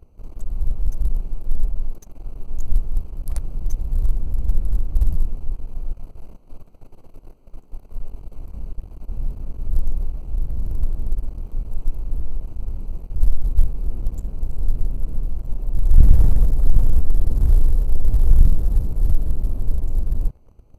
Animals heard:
White-crowned Sparrow